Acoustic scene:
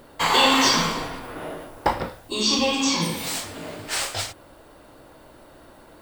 elevator